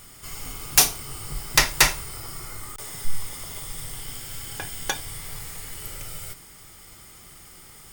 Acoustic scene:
kitchen